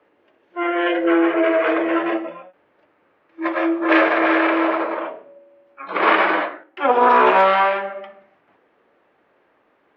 Cadeira arrastando
uma cadeira sendo arrastada.
Cadeira, Moveis, Arrastar